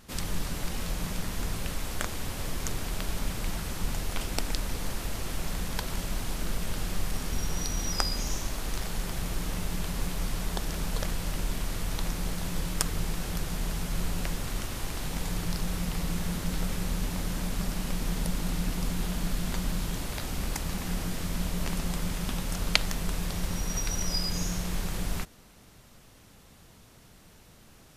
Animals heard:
Black-throated Green Warbler